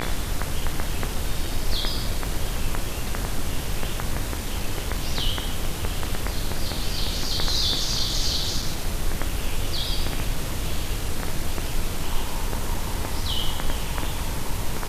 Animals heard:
Blue-headed Vireo, Ovenbird, Yellow-bellied Sapsucker